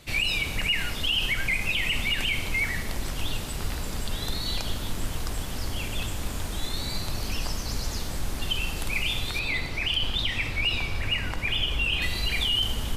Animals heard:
Chestnut-sided Warbler, Common Yellowthroat, Hermit Thrush, Red-eyed Vireo, Rose-breasted Grosbeak